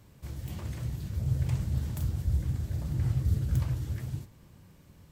A raw recording of thunderstorm that my father recorded, Istanbul, Turkey. Heavy thunderstorm interrupting sleep at 3 am (but it didn't wake me up)